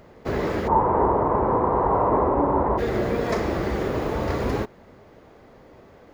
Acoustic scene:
crowded indoor